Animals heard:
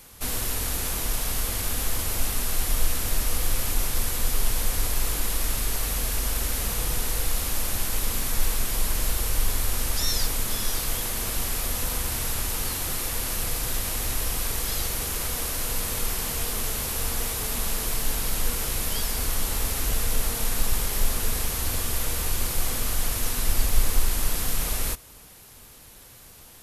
Hawaii Amakihi